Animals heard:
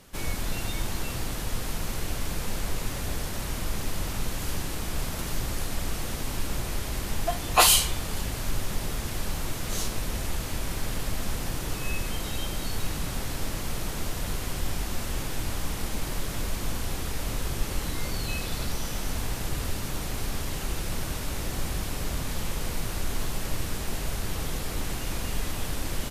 Black-throated Blue Warbler, Hermit Thrush